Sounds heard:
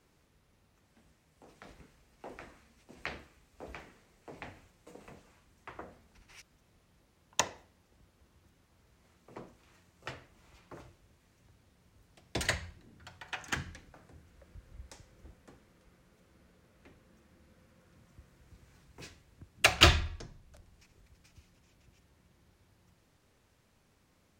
door open close, footsteps, light switch